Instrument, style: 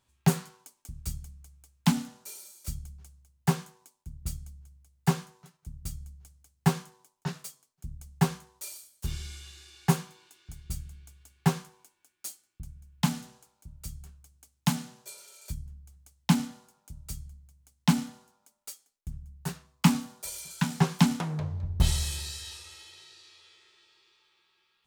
drum kit, rock